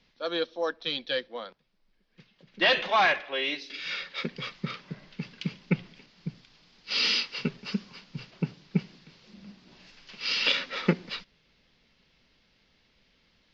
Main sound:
crying